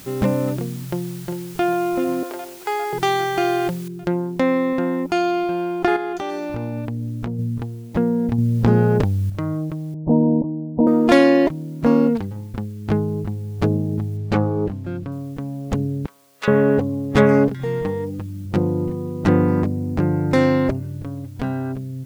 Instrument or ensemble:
acoustic guitar